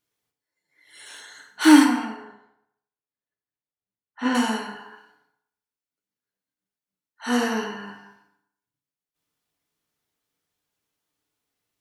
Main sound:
sigh